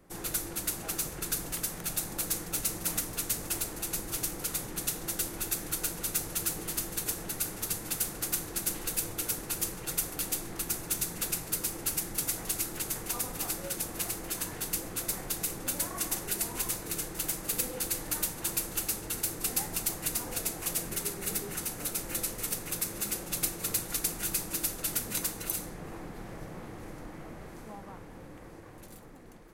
Ama Temple Ceremony with Omikuji
Field Recording for the Digital Audio Recording and Production Systems at the University of Saint Joseph - Macao, China.
The Students conducting the recording session were: Christy, Yan, Susana, Katrina, David.